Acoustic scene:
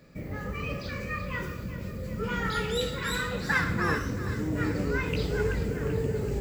park